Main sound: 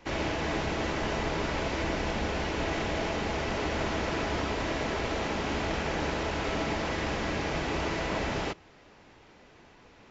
fan